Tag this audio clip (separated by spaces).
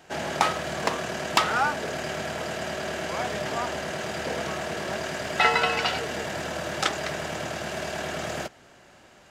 building car field recording site truck work